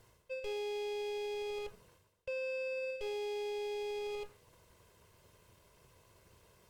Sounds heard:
doorbell, door, domestic sounds and home sounds, alarm